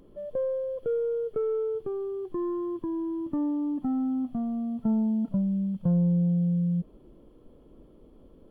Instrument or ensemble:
electric guitar